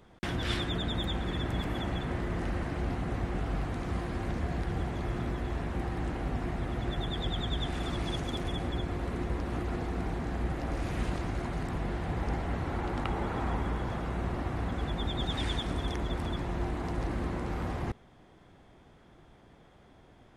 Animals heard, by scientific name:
Teleogryllus emma